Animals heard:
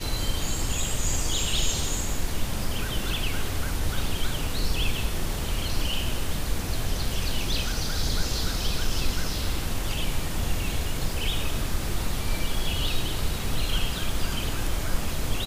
American Crow, Black-and-white Warbler, Chestnut-sided Warbler, Hermit Thrush, Ovenbird, Red-eyed Vireo